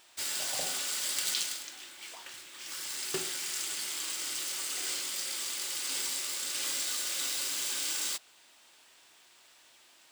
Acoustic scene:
restroom